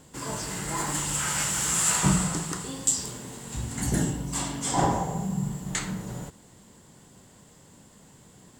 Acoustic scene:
elevator